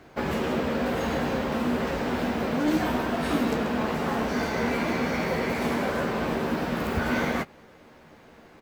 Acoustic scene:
subway station